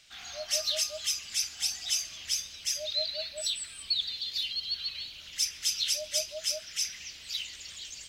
20070407.morning.hoopoe
lots of birds singing near Bernabe House (Carcabuey, Spain), fluttering of wings can be heard on occassions. Sennheiser ME66+MKH30 into Shure FP24, recorded in iRiver H320, decoded to M/S stereo with Voxengo free VST plugin
birds, blackbird, chirp, field-recording, fluttering, nature